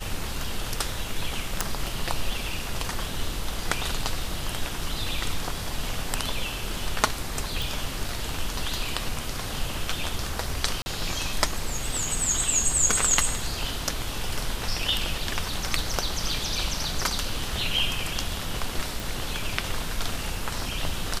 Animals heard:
Black-and-white Warbler, Chestnut-sided Warbler, Ovenbird, Red-eyed Vireo